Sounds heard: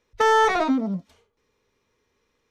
wind instrument and woodwind instrument, musical instrument, music